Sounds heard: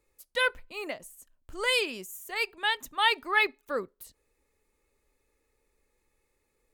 female speech and woman speaking, yell, speech, human voice, shout